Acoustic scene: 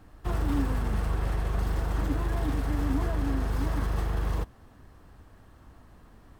bus